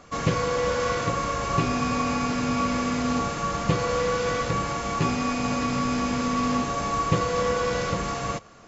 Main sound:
slide rail